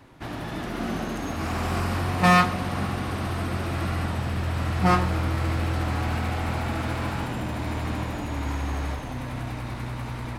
Sounds of Labrang town in China (cars, vehicles)
china, chinese, field-recording, labrang, people, street, town, traffic, vehicle